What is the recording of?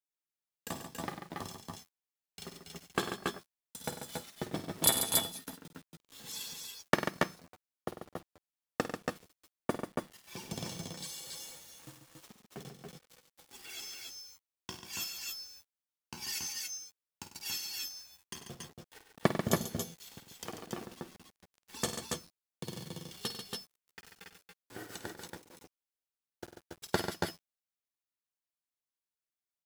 Indoor Kitchen Knife Scrape Clang Zing Various
Kitchen knife sounds. Scraping, clanging, etc.